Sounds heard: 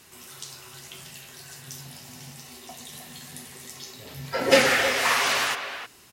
running water, toilet flushing